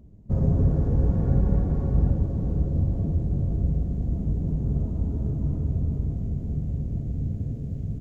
Dark Emptiness 022
ambient, atmo, atmosphere, cinematic, creepy, dark, deep, drone, effects, experimental, film, flims, game, oscuro, pad, sound, soundscapes, tenebroso